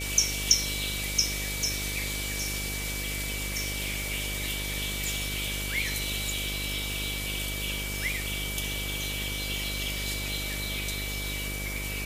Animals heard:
Collared Sunbird